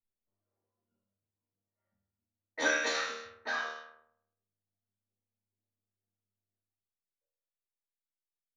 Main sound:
cough